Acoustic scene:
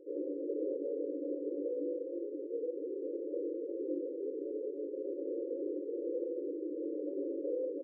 crowded indoor